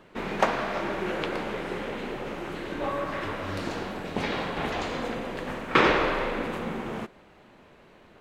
in front of crkva sv. Vlaha dubrovnik 070516
07.05.2016: 16.30. Recorded in front of crkva sv. Vlaha in Dubrovnik (Old Grad). Ambience of the square after the church marriage. No processing (recorder marantz pmd620 mkii + shure vp88).